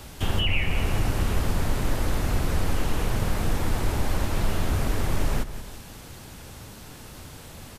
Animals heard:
Scarlet Tanager